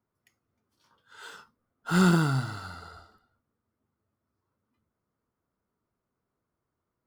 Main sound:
sigh